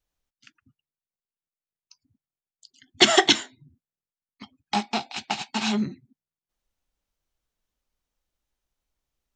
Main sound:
throat clearing